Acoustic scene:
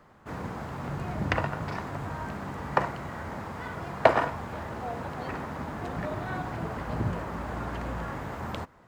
residential area